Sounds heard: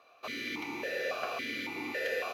footsteps, vacuum cleaner